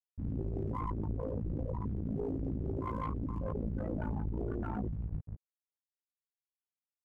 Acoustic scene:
park